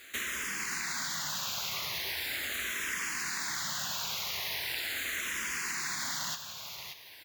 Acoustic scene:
park